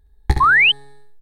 Ping Sound Ricochet
Ping sound with mid freqs - synthetic bounce
interface, press, select, menu, game, button, click, short, option, hi-tech, switch